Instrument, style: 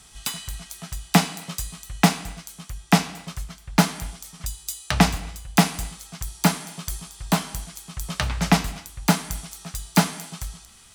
drum kit, rock